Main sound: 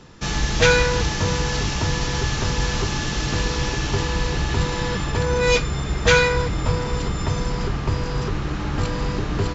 slide rail